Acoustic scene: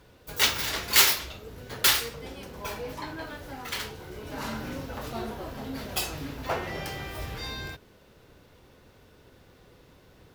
restaurant